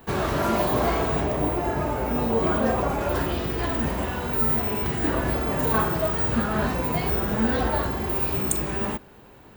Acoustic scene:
cafe